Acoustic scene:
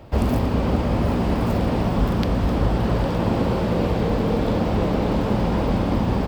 residential area